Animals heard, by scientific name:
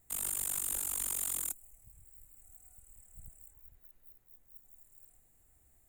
Tettigonia cantans